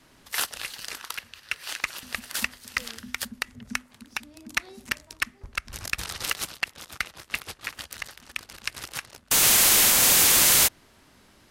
French students from La Roche des Gr&es; school, Messac used MySounds to create this composition.